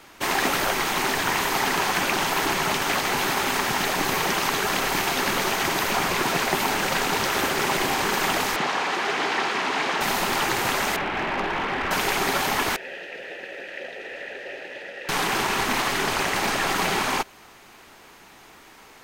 mountain stream
brook, field-recording, flow, flowing, mountain, river, stream, water